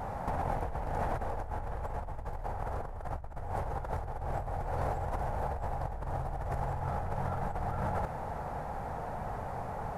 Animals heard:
American Crow